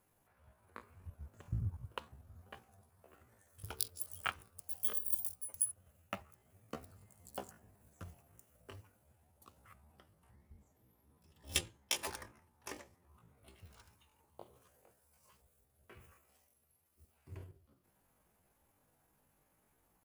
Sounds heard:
door open close, footsteps, keychain